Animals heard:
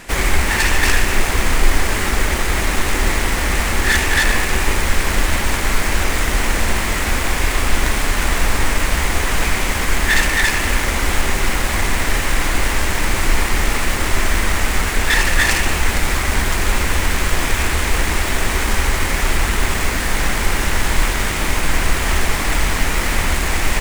Blue Jay